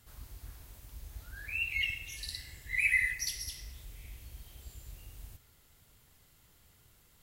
Bold Mountain in Sopot
A little gig given by birds in the forest in Sopot, Poland